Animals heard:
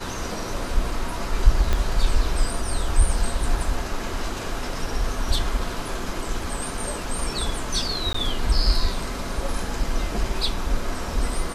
Bananaquit, Rufous-collared Sparrow, Silver-beaked Tanager